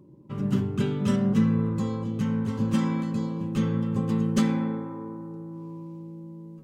Acoustic Fun
This sound contains 2 chord patterns played on a classical nylon guitar.
clean, open-chords